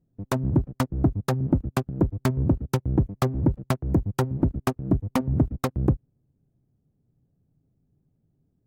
Groove 8-Audio
Made in Ableton with various synths and effects. groove synth fat layer beat phat 124bpm